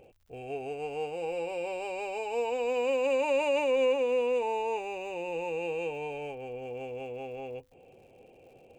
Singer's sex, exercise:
male, scales